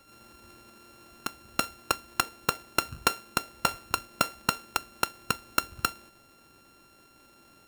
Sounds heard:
clapping, hands